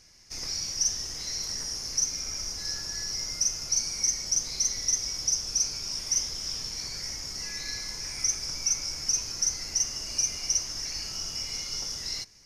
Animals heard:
Dusky-capped Greenlet, Hauxwell's Thrush, Thrush-like Wren, unidentified bird